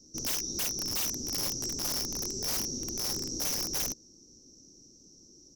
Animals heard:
Amazonian Motmot, Great Antshrike, Piratic Flycatcher, White-winged Becard